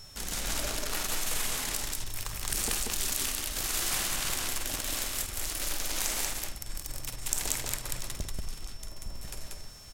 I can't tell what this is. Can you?
Taking out the trash